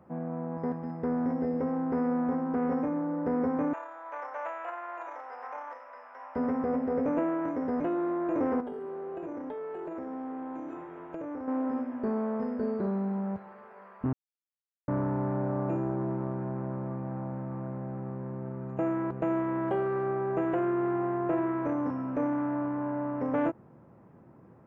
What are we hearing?
KEY-MELODY
a key melody
keys, melody, jingle, music